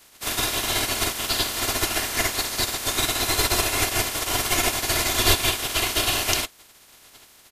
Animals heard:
Blackburnian Warbler, Eastern Wood pewee, Ovenbird, Red-eyed Vireo, Veery